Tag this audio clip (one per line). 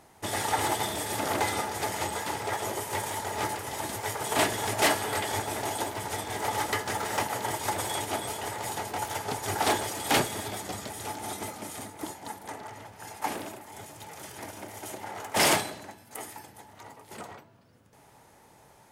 hallway
hospital
rattle
rhythmic
trolley
wheels